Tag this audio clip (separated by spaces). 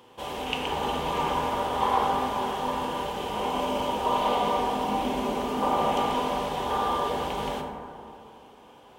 Fishman Golden-Gate-Bridge V100 bridge cable contact contact-microphone field-recording piezo sample sony-pcm-d50 wikiGong